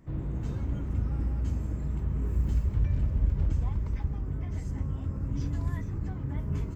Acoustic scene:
car